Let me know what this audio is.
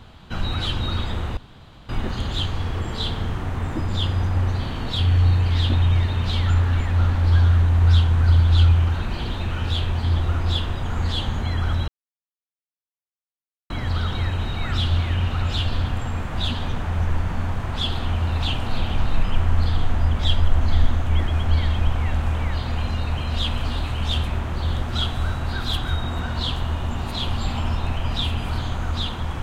Quiet neighborhood stereo ambi with occasional bird chirp and several wind ruffles.